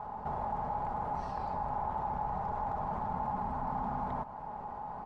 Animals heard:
Gray Catbird